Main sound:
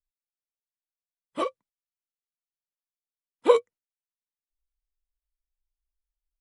hiccup